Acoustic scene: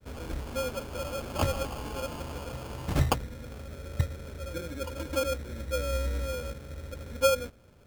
car